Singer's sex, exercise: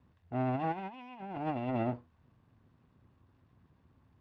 male, arpeggios